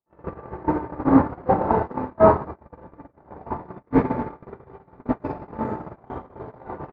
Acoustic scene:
subway station